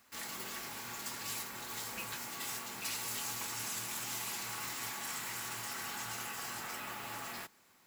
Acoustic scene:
restroom